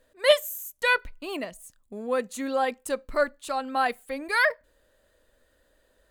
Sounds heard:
female speech and woman speaking, yell, speech, human voice, shout